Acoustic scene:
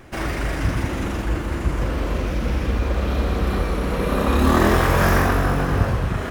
residential area